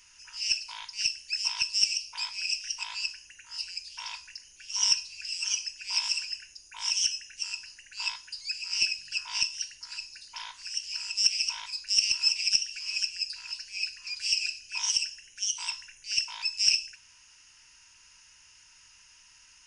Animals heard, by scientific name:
Dendropsophus minutus, Dendropsophus nanus, Leptodactylus podicipinus, Scinax fuscovarius